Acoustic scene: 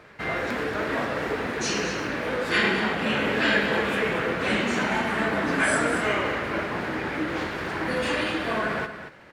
subway station